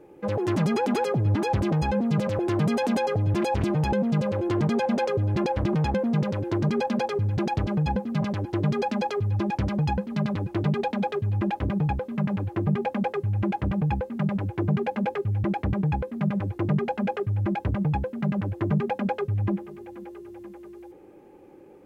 DemonSeq PulseLumpers
Square tone pattern being sequenced by the Arduino-based JaxB0x (my own design). The patterns are randomly generated, but repeated in sequence. You choose from difference scales like major, 9th, etc.